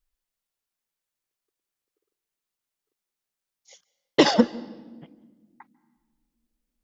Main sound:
cough